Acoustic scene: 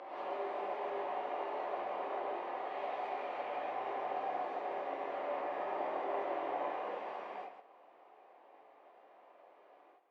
bus